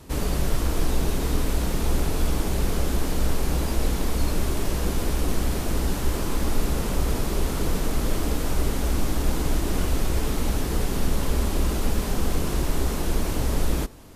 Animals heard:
Winter Wren